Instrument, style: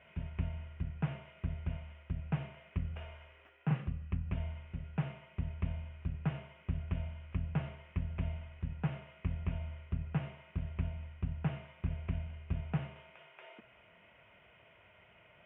drum kit, rock